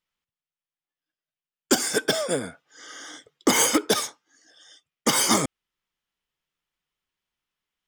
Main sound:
cough